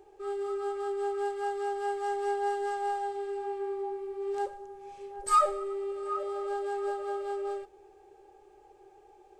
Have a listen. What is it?
overblow echo
This style of flute playing is probably what you think of when you think of the Native American Flute. This sound file is enhanced with "canyon" style echo. Overblowing sounds fantastic when enhanced with an echo. When you overblow, the sound jumps up one octive higher. This flute was crafted in the key of G and is made from western red cedar which produces a very mellow sound.